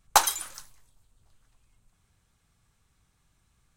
Bottle Smash FF165
1 light quick beer bottle smash, hammer, liquid-filled, tinkle